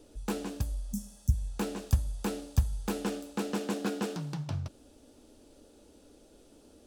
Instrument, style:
drum kit, rock